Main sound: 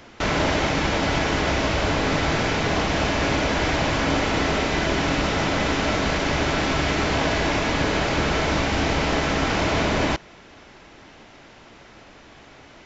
fan